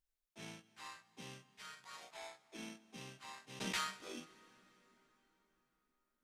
Sweet house piano